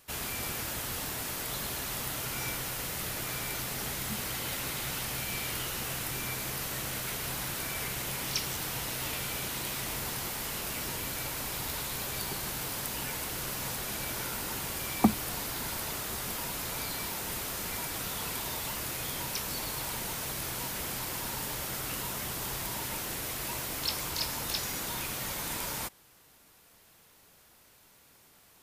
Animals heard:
Sulphur-breasted Bushshrike